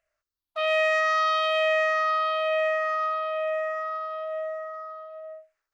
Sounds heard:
trumpet, brass instrument, musical instrument, music